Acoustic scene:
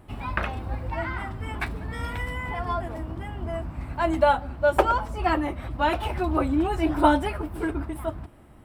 park